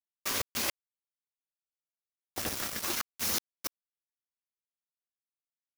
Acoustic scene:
kitchen